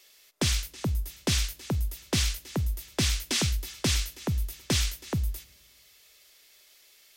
trance beat 140bpm
hard, house, cool, repeat, trance, guitar, loop, beat, 140bpm, piano, smooth